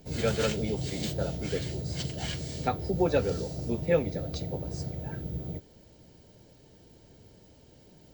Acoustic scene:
car